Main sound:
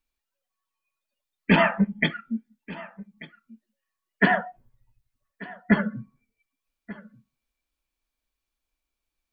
cough